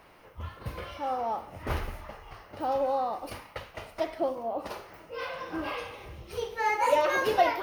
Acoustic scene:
crowded indoor